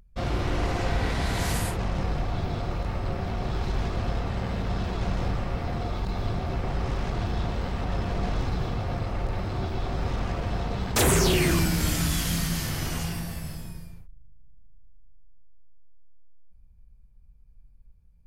Hyperdrive Sound Effect 2
Another hyperdrive/warpdrive-esque sound effect. Actually, this is my original hyperdrive sound effect, with a bunch of other sounds overlapped on top, with a completely different running loop, which begins being loopable about 11 seconds in. Mostly made in Audacity, with some machinery noises recorded from around my house, and of course the first hyperdrive sound. Have fun!
warp, space, spaceship, sci-fi, hyperdrive